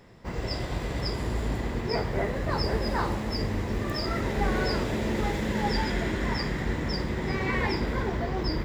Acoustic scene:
residential area